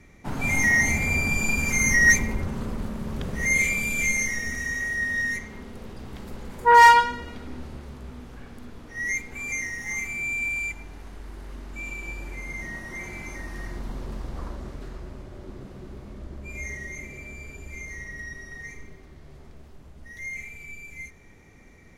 knife sharpener
this audio was recorded in Cali, The whistle sound is made by a man while riding his bicycle around the neighborhood. El afilador de cuchillos en Cali. un sonido en vía de extinción.
calle, cali, field-recording, city, extintos, afilador, grinder, knife, colombia, sonidos, street